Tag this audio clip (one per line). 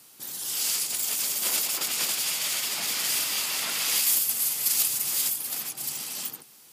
5kHz
Buzz